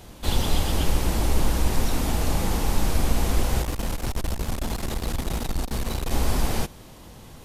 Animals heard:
American Robin, Winter Wren